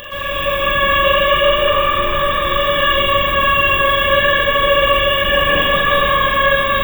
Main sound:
mosquito